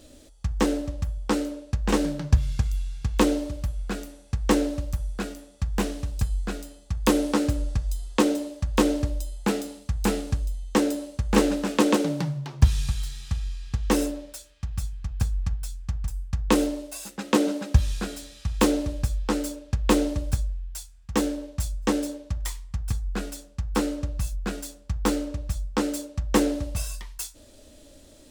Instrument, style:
drum kit, rock